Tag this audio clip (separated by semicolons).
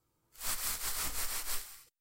leaf; leaves; rustle; rustling; shake; tree; wind